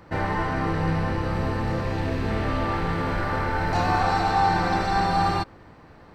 Ambient Space Sounding Track
Ambient, background, cinematic, cinimatic, dramatic, film, free, track